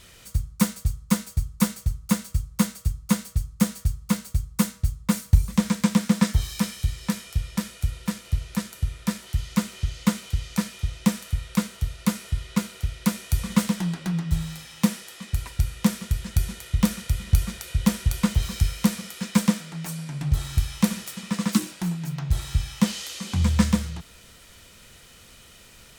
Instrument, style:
drum kit, rock